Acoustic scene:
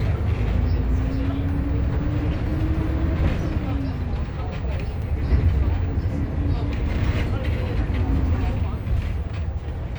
bus